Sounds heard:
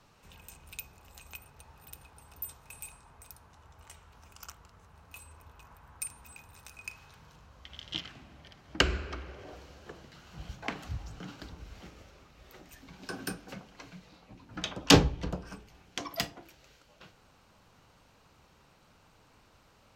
door open close, footsteps, keychain